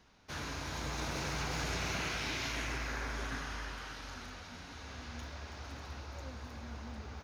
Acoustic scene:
street